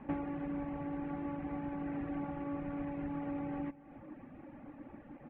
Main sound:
fan